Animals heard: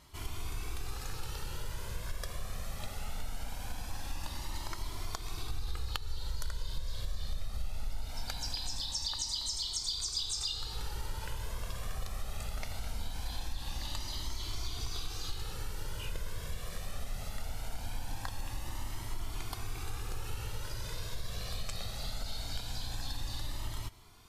Ovenbird